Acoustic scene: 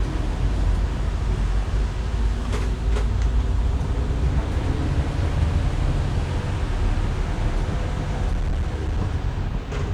bus